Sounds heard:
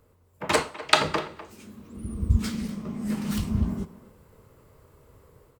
door open close, footsteps